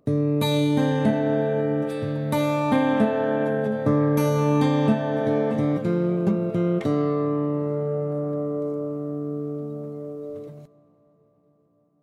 DADGAD tk89 RIFF 2E
I play my old Yamaha acoustic guitar as a change from all the electronic stuff - I fear I am beginning to suffer Species Amnesia whereby we lose the feel of real music and sound making so this is real hands on therapy. This sample is a blues like riff using open tuning - DADGAD.
acoustic-guitar, music, blues, guitar, riff